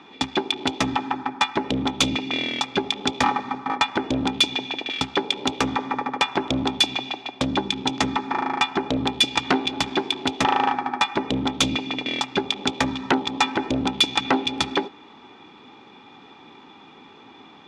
Woodpecker Loop 100 bpm
Percussion loop, done in Ableton Live.
loop, percussion